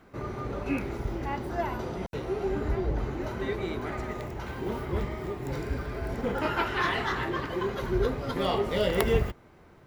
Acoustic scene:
residential area